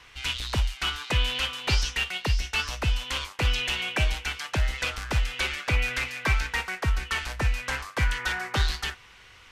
TR LOOP - 0503
goa goa-trance goatrance loop psy psy-trance psytrance trance